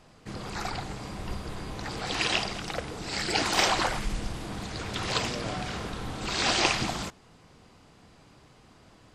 Seashore Atmos LW
Recording of lapping waves with distant boat approaching in the background.
lapping, boats, Seashore, distant, diesel, waves, Atmosphere